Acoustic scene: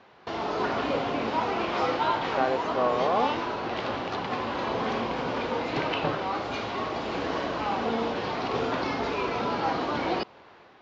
restaurant